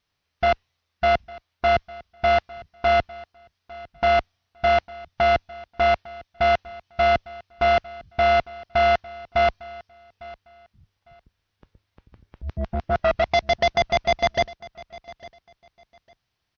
Sounds from a Korg Monotron Duo.
Battery, Powered, ribbon, synth